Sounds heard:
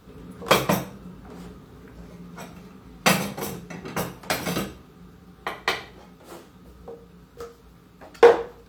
cutlery dishes